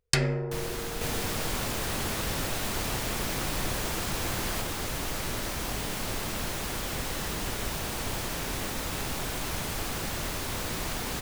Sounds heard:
drum, percussion, musical instrument, music